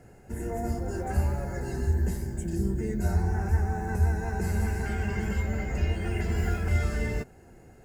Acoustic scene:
car